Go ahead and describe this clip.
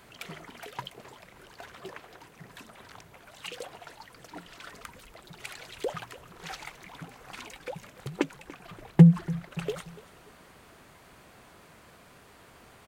These three recordings are perhaps some of my favorites that I have recorded so far. It was one of those lucky moments where the waves on Coldwater Lake were hitting a tree just so to make the wonderful noises, soon after I stopped recording the waves changed and the sound stopped. There are three similar recordings of the waves hitting the tree, each recorded from a different position. Recorded with AT4021 mics into a modified Marantz PMD661.
Random sound of the day April 3, 2019
nature, ambient, field-recording, water, outside, wood